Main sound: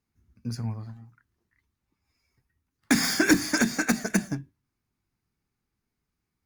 cough